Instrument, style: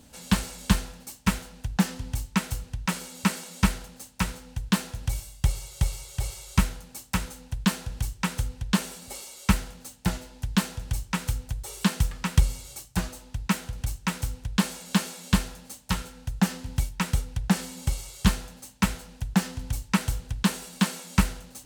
drum kit, neworleans